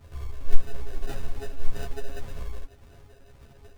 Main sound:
mosquito